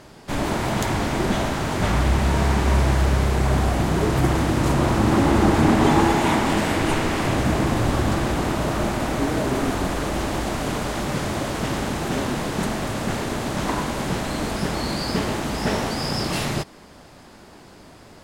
Pikkukaupunki, jalankulkijoita / Small town, Porvoo, 1990s, pedestrians, footsteps, talking, hum of voices, distant traffic
Porvoo, 1990-luku. Kävelykatu, jalankulkijoita, askeleita ja sorinaa. Kauempana paikoin liikennettä.
Paikka/Place: Suomi / Finland / Porvoo
Aika/Date: 04.07.1995
Yleisradio, Footsteps, Town, Soundfx, Suomi, Field-Recording, PIkkukaupunki, People, Yle, Finland, Ihmiset, Small-town, Street, Askeleet, Steps, Tehosteet, Katu, Finnish-Broadcasting-Company, Kaupunki, Sorina, Talk